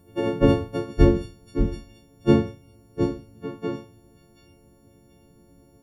The sound of someone walking on a slightly creaky floor, one floor up.
Recorded on a Zoom iQ7, then mixed to mono.